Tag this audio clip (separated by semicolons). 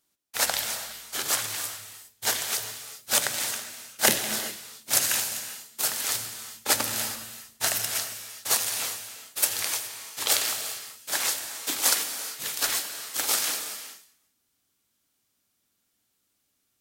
Boots; Dirt; Foley; Footstep; Footsteps; Grass; Ground; Leather; Microphone; NTG4; Paper; Path; Pathway; Rode; Rubber; Run; Running; Shoes; Stroll; Strolling; Studio; Styrofoam; Tape; Walk; Walking; effect; sound